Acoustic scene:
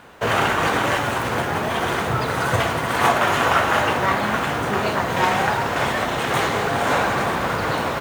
residential area